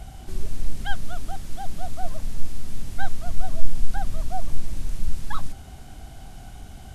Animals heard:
Hawaiian Petrel